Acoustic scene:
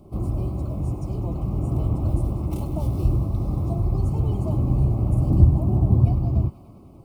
car